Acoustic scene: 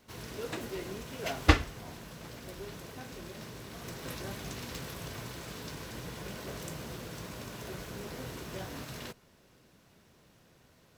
kitchen